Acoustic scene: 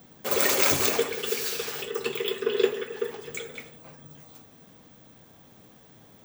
kitchen